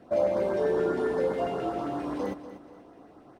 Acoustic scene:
subway station